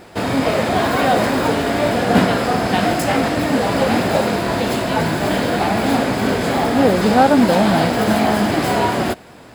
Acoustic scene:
crowded indoor